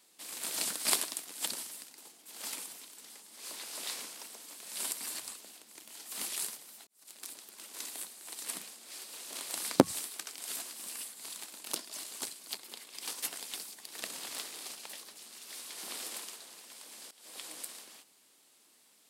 Walking through dry bushes